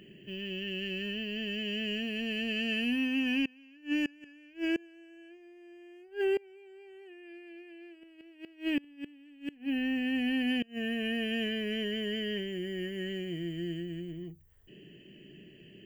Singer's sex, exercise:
male, scales